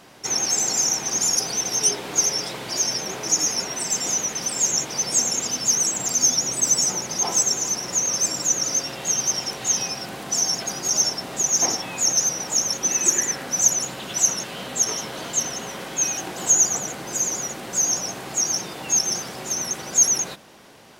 the starling brings food to his children
birds, noise, nature, recorder